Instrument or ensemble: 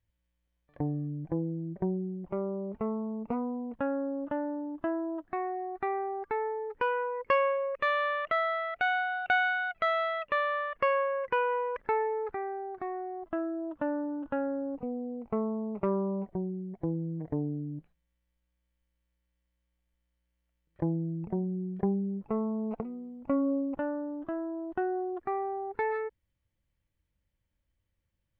electric guitar